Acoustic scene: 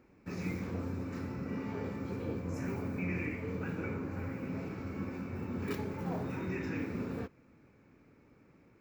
subway station